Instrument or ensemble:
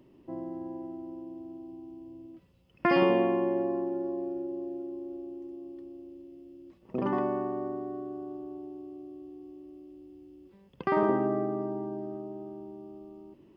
electric guitar